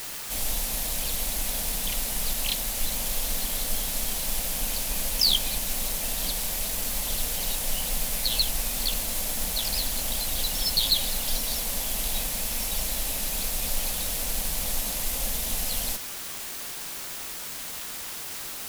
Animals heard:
Hawaii Amakihi